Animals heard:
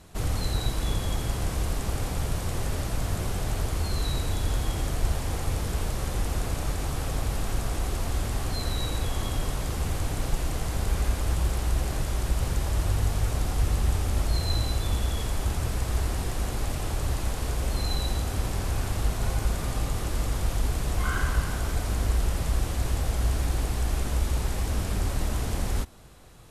Black-capped Chickadee, Red-bellied Woodpecker